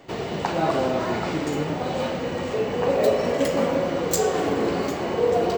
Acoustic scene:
subway station